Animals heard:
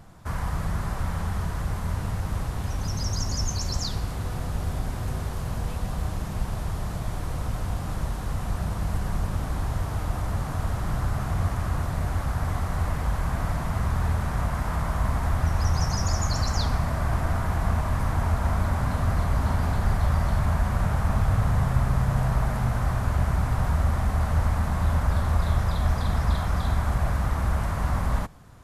Chestnut-sided Warbler, Ovenbird